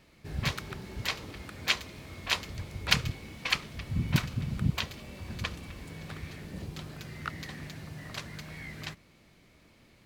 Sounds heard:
wind